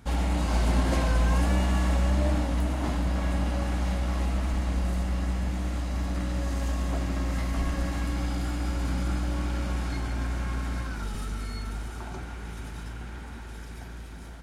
Lumen auraus, traktori, lumitraktori / A small tractor, snowplough, ploughing snow in the street and a yard, shovel rattling, recorded from the third floor
Pientraktorilla aurataan lunta lähiön kadulta ja kerrostalon pihalta. Kauhan kolinaa ja vinkumista välillä. Äänitetty 3. kerroksen ikkunasta.
Paikka/Place: Suomi / Finland / Helsinki, Pikku-Huopalahti
Aika/Date: 04.02.2004
Aura, Aurata, Clear-the-snow, Field-Recording, Finland, Finnish-Broadcasting-Company, Hanki, Kolista, Lumi, Pientraktori, Plough, Snow, Soundfx, Suomi, Talvi, Tehosteet, Winter, Yle, Yleisradio